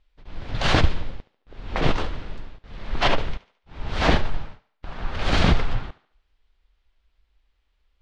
Footsteps in Snow
Field recording of footsteps in +1 foot of snow.